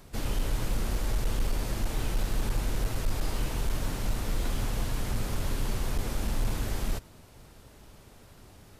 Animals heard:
Red-eyed Vireo